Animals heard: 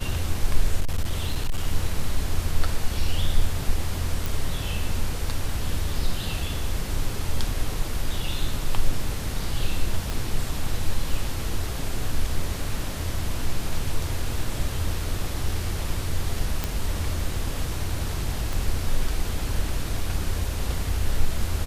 Red-eyed Vireo